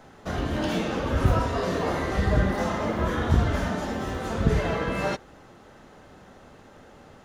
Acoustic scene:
crowded indoor